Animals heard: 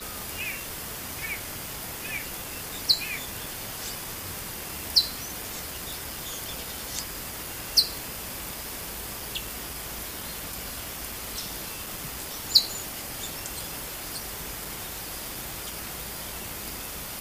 Scarlet-chested Sunbird, White-bellied Go-away-bird